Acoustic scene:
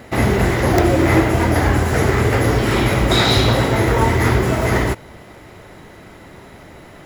crowded indoor